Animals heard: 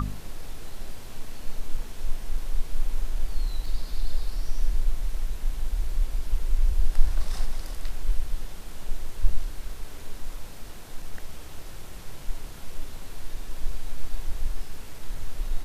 Black-throated Blue Warbler, Winter Wren